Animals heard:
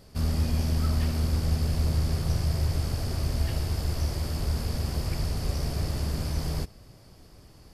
Common Grackle